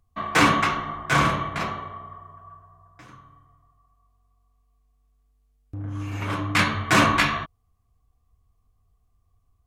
Old Fan Stereo Contact Mic 'unprocessed Blade hits the fan.
Contact, Fan, Mic, Old